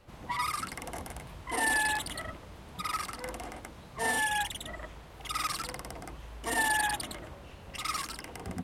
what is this
some swing squeaking a lot
park, playground, recording, squak, swing